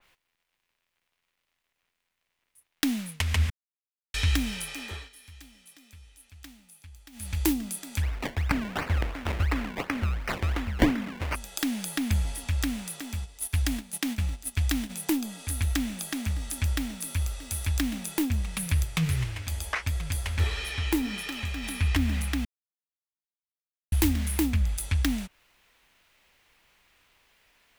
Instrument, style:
drum kit, jazz